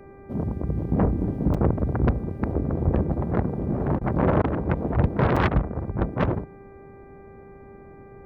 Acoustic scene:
residential area